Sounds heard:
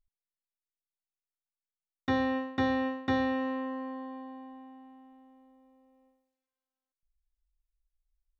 piano, keyboard (musical), musical instrument, music